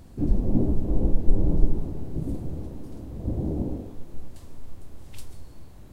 A couple of thunder claps and rumbles recorded around midsummer in London, at about 5 AM.
nature, thunder, thunderclap